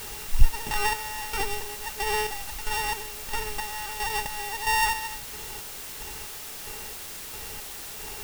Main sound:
mosquito